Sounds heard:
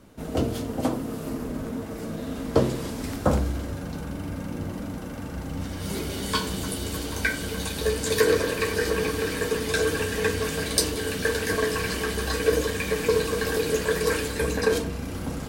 footsteps, running water